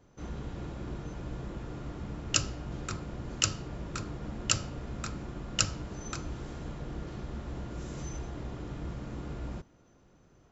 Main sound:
valve